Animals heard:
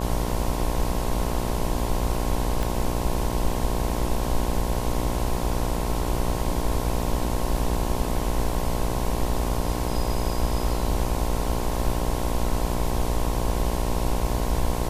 Black-throated Green Warbler